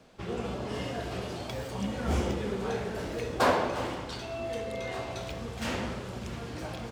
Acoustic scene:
restaurant